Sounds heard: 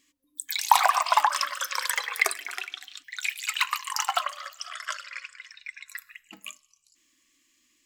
liquid